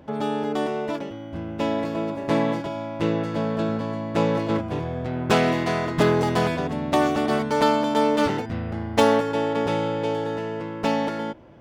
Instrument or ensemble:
acoustic guitar